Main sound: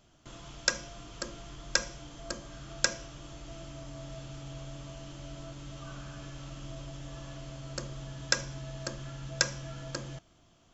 valve